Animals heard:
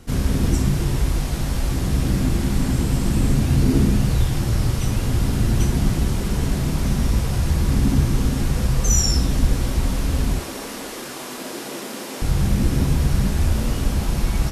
Yellow-backed Oriole, unidentified bird